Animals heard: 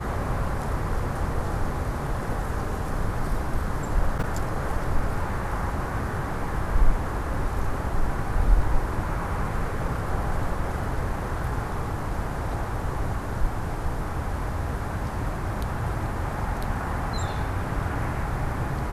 Black-capped Chickadee, Northern Flicker